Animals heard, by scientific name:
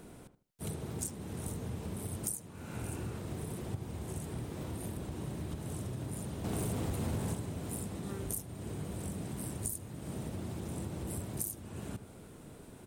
Chorthippus brunneus